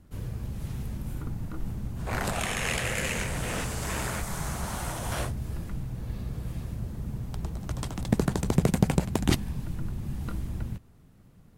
Rubbing hand on a cloth divider